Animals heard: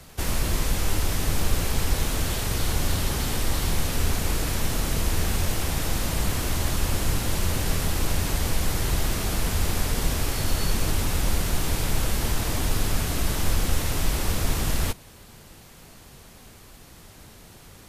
Black-throated Green Warbler, Ovenbird